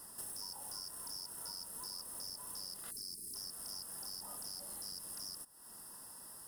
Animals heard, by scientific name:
Eumodicogryllus bordigalensis